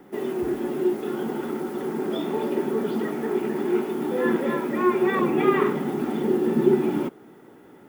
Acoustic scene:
park